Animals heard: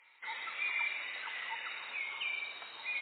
Goeldi's Antbird, Gray-fronted Dove, Hauxwell's Thrush, Plumbeous Antbird, Thrush-like Wren